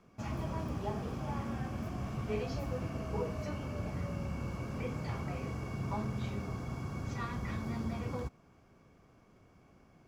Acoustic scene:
subway